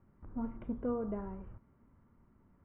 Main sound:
mosquito